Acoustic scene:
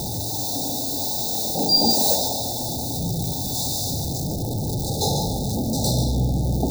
elevator